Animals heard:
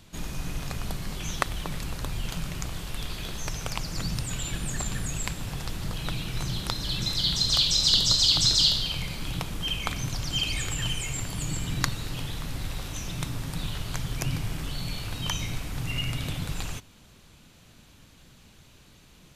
American Robin, Black-capped Chickadee, Blackburnian Warbler, Eastern Kingbird, Ovenbird, Red-eyed Vireo, Yellow Warbler